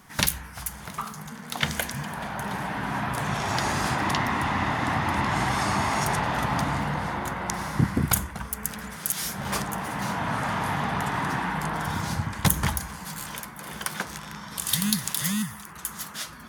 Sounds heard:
phone ringing, window open close